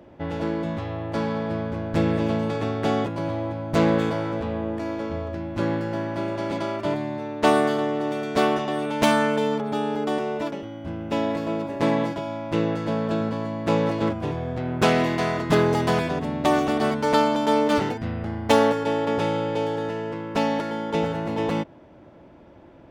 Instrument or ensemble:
acoustic guitar